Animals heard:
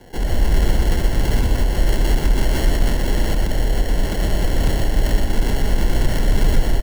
Common Yellowthroat